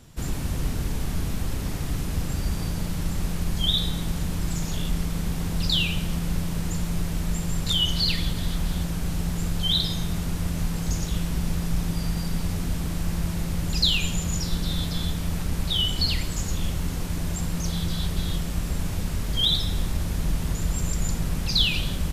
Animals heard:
Black-capped Chickadee, Black-throated Green Warbler, Blue-headed Vireo